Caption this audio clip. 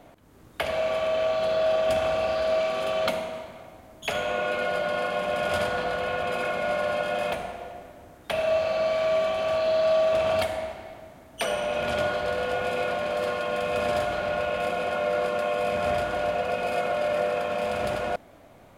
projector screen moving
An electronic projector-screen being expanded and contracted in a classroom at UPF Communication Campus in Barcelona.
automation, campus-upf, electronic, mechanical, projector, robot, screen, UPF-CS14